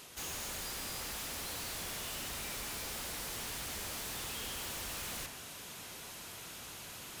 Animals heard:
Black-and-white Warbler, Eastern Wood pewee, Red-eyed Vireo